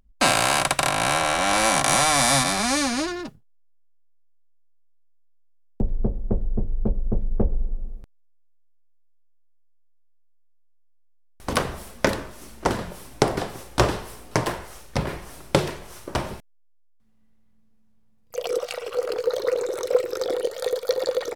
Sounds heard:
footsteps, running water, wardrobe drawer open close